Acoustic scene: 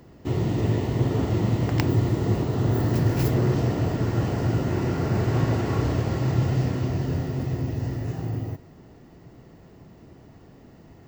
elevator